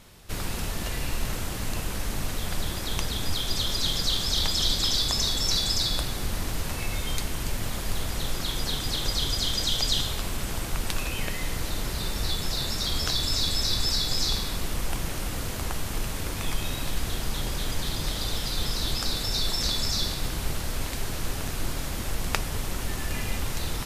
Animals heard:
Ovenbird, Wood Thrush